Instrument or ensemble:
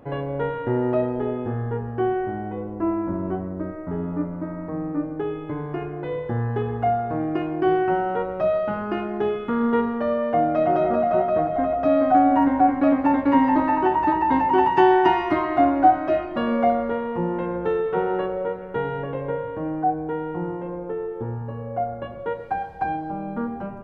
solo piano